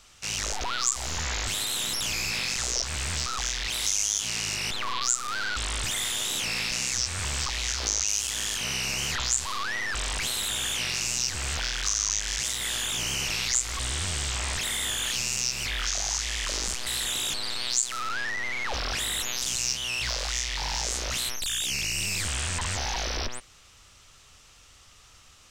Glitched Oscillations 2. - electric circuit
electricity, oscillation, digital, feedback, glitch, modular, circuit, electronic